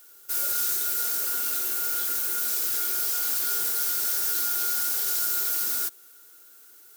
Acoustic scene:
restroom